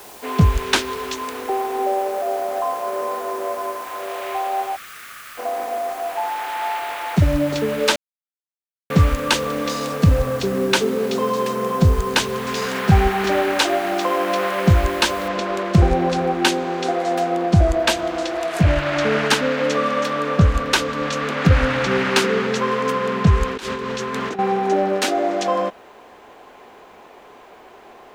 Created with:
Korg Minilogue XD
Moog Mother 32
Misc Drum Samples
January 2020
psychedelic, oregon, groove, hop, percussive, beat, synth, experimental, portland, electronic, dark, evolving, electro, downtempo, analog, drum, loop, lofi, house, live, quantized, korg, chill, hip, noise